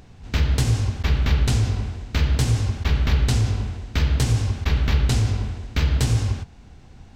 Thank you, enjoy
beats, drum-loop, drums